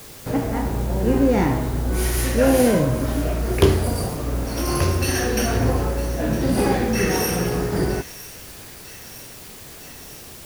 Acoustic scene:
cafe